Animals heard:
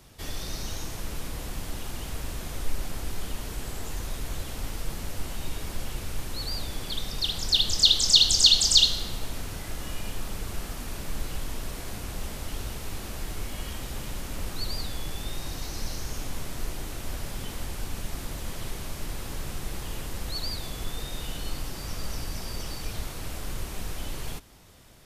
Black-capped Chickadee, Black-throated Blue Warbler, Eastern Wood pewee, Ovenbird, Red-eyed Vireo, Wood Thrush, Yellow-rumped Warbler